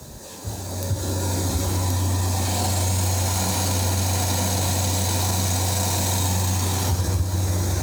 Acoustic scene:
kitchen